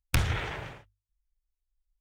Tank Firing
army, attack, bang, boom, cannon, canon, destroy, destruction, fire, firing, military, shot, tank